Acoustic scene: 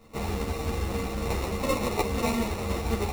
restaurant